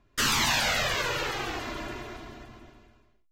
rolling rocket
army, artillery, bomb, boom, destruction, explosion, explosive, game, games, military, video, war